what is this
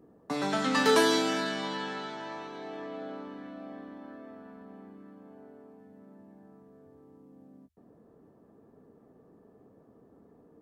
Santur Arpegio
Arpegio performed on a persian santur, recorded with an oktava mk012 mic.